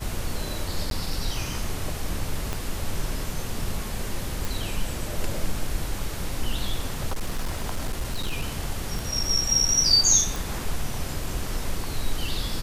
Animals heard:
Black-throated Blue Warbler, Black-throated Green Warbler, Blue-headed Vireo